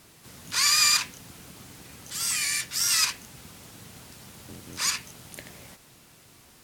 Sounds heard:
camera, mechanisms